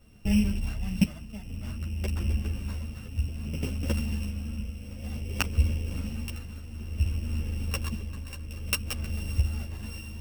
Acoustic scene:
car